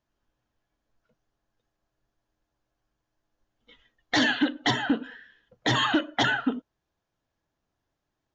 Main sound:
cough